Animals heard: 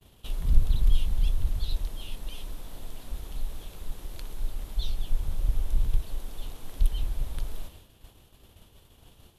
Hawaii Amakihi